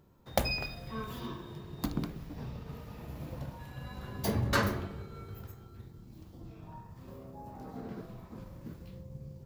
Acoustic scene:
elevator